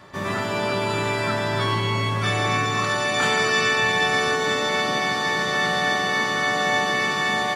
Tokyo - Ueno Park Organ
An organ being played in Ueno Park as part of a Saturday afternoon religious ceremony. Has some general park ambience. Recorded in May 2008 on a Zoom H4. Unprocessed apart from a low frequency cut.